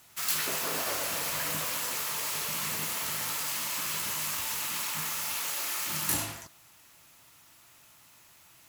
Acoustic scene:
restroom